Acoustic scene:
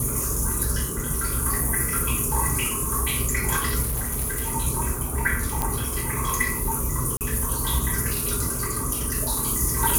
restroom